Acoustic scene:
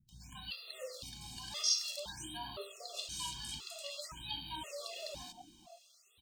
subway